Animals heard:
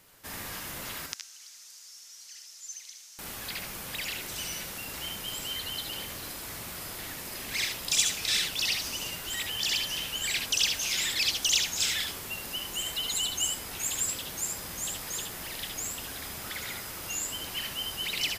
Red-cheeked Cordonbleu, Sulphur-breasted Bushshrike, White-browed Sparrow-Weaver